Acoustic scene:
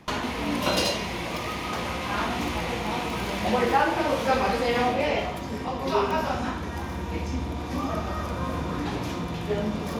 cafe